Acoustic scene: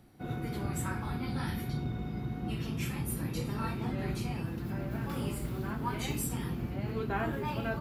subway